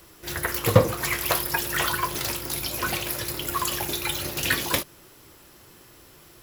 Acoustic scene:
kitchen